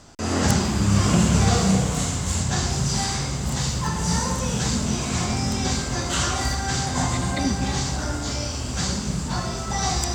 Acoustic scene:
restaurant